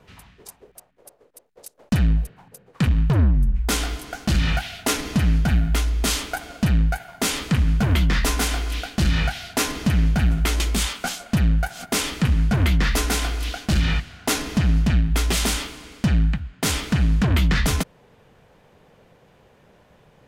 casper 102bpm
A beat with flutter and a 'beep' that somehow reminds me of a ghost.--This is Casper, the little celebration ghost that brightens your day when download hits 100 OK?Imagine what he'll do when we get to one K?
bass, break, beat, going, snare, phat